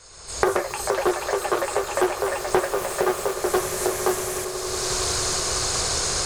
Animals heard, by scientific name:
Boana faber